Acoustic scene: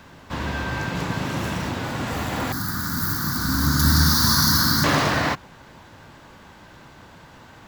street